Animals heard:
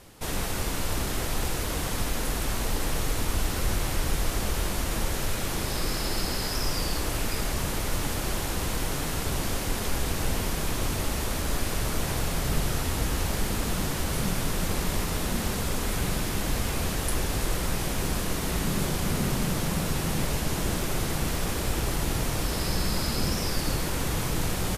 Orange-crowned Warbler